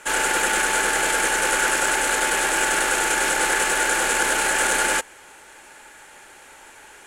The sound of a working Sharp Viewcam VL-E760U Video8 Camcorder.
Recorded with Zoom H6.
8mm, 90s, button, cassette, click, digital, DV, eject, electric, fast, forward, heads, Hi8, loading, machine, mechanical, minidv, noise, pause, player, recorder, rewind, sony, stop, tape, television, TV, VCR, Video8